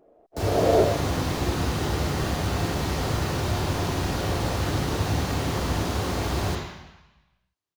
Short noise designed for game responsiveness, lower pitch from SwitchA.